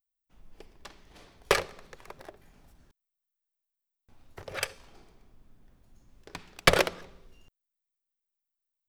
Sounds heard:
telephone, alarm